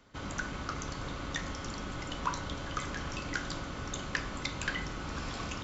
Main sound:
pump